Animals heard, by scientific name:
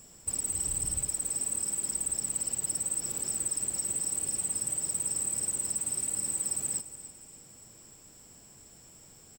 Gryllus pennsylvanicus